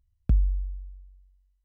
kick long tr-8
tr-808 kick sound of aira tr-8
kick, tr-8, drum-machine, 808